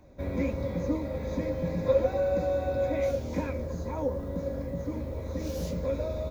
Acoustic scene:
car